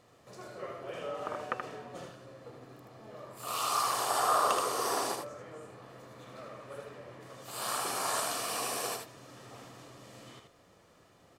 This is a recording of a barista shooting whipped cream onto the top of a drink at the Folsom St. Coffee Co. in Boulder, Colorado.
whipped-cream, coffee, shop